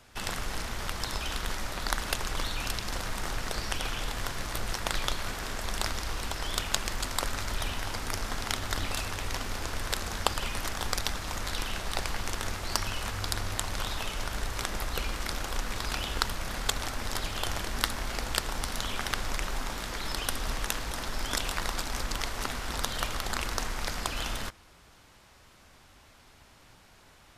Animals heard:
Red-eyed Vireo